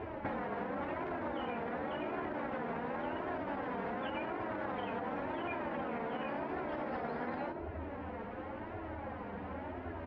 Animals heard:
American Robin, Yellow-rumped Warbler